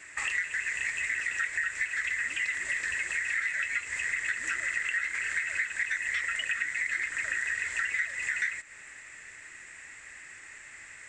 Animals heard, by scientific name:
Boana bischoffi, Physalaemus cuvieri, Sphaenorhynchus surdus